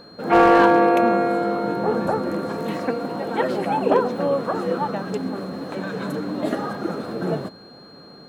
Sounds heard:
church bell, bell